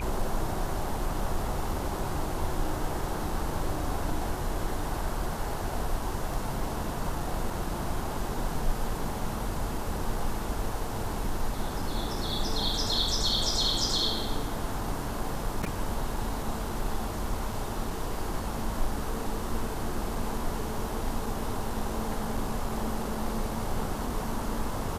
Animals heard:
Ovenbird